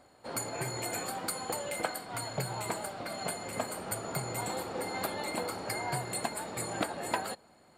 Hare krishnas on busy street
Recorded on Marantz PMD661 with Rode NTG-2.
Two Hare Krishnas dancing and chanting their way down down the opposite side of Oxford street in London one busy afternoon.
drum, hare-krishnas, busy, field-recording, cymbal, rama, oxford, hare, krishna, chant, street, ambiance, London, city, dance